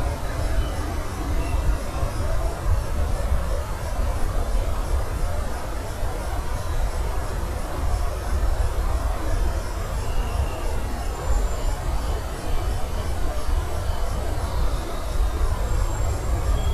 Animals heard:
American Robin, Song Sparrow